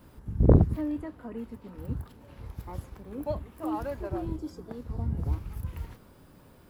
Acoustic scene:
park